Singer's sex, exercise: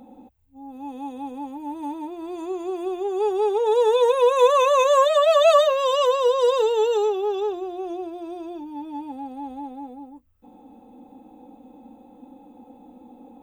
female, scales